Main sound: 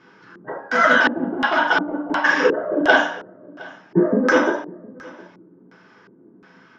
laughter